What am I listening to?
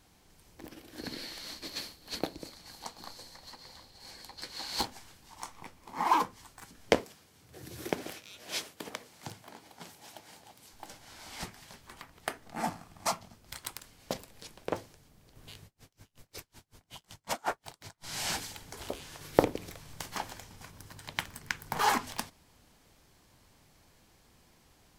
lino 17d boots onoff
Putting boots on/off on linoleum. Recorded with a ZOOM H2 in a basement of a house, normalized with Audacity.